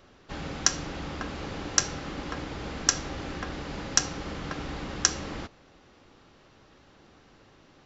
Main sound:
valve